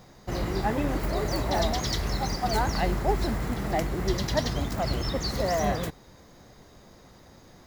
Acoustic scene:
park